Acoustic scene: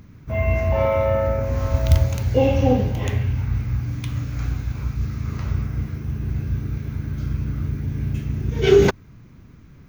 elevator